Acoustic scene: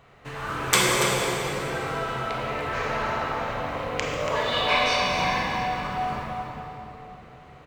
elevator